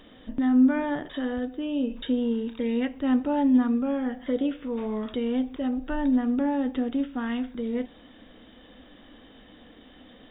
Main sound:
mosquito